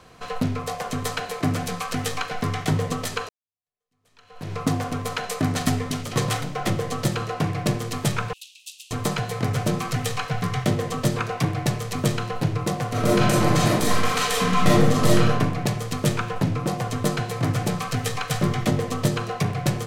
Action Percussion
A driving percussion underscore with dozens of drums (and other percussive instruments) of varying sizes in high quality. Who needs strings or winds or synths when you've got this many drums??
This would be great in an action or chase scene or battle, or for anything that needs to be amped up to 11. Driving percussion, polyrhythms, and drums across the frequency spectrum are sure to raise your blood pressure and call you to action!
120-bpm, action, beat, chase, cinematic, dramatic, driving, drum, drums, ensemble, epic, ethnic, intense, movie, percussion, percussive, polyrhythm, pursuit, rhythm, rhythmic